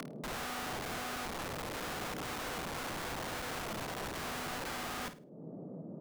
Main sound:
slide rail